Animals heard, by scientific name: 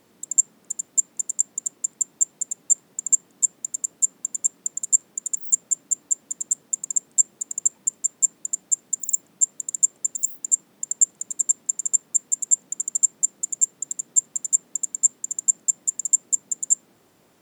Zvenella geniculata